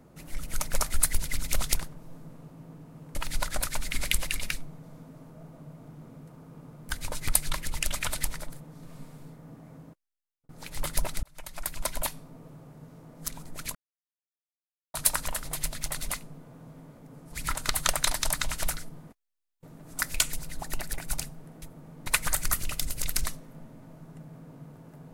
A squishy shakey wet sound of lightly soaped and wet hands being rubbed together very quickly. 27 variations in wetness and "squishiness." Good for scrubbing hands (of course) or a dog shaking water off.